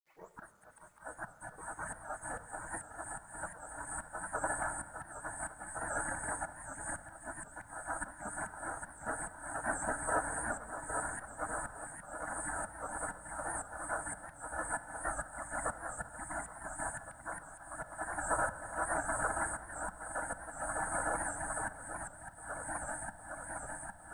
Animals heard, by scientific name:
Boana faber